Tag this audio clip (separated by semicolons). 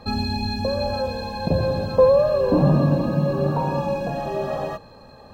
Ambient; Loop; Scary; Dark; Piano; Creepy; Horror; Creature